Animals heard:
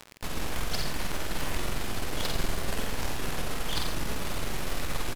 House Finch